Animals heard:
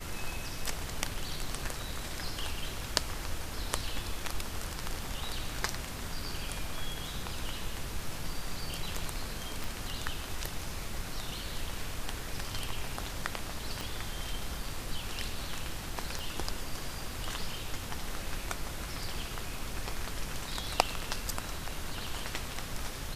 Black-throated Green Warbler, Hermit Thrush, Red-eyed Vireo